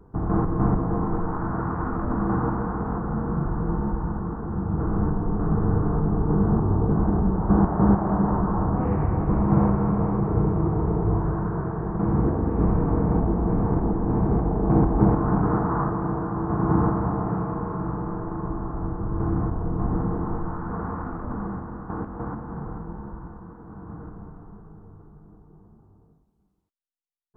Fx_Soundscapes from manipulating samples(recording with my Zoom H2)